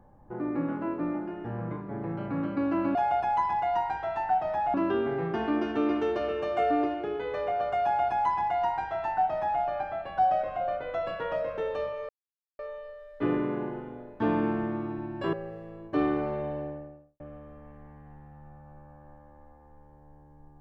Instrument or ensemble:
solo piano